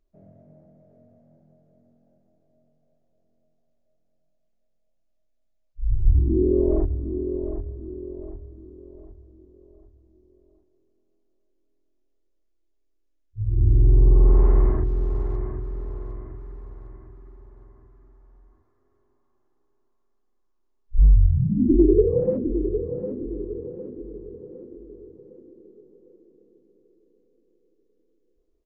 Sci-Fi FX Compilation
Some kind of sci-fi woosh effects.
fx, creepy, artificial, freaky, effect, dark, sfx, woosh, swish, scifi, fly-by, abstract